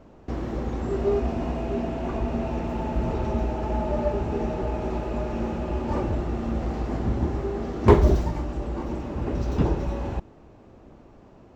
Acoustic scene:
subway